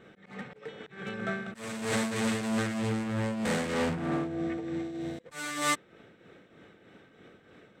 test electure
Testing the DS-40 in various USB class settings to determine if the unit can work as a cheap USB interface. Various settings of mic sensitivity and USB setting.Electric guitar direct from processor thru unit via USB to laptop. Using lecture mode microphone sensitivity setting.
guitar, test, usb